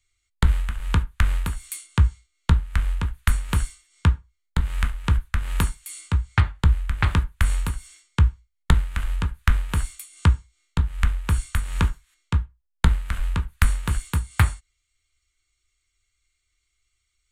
reverb short house beat 116bpm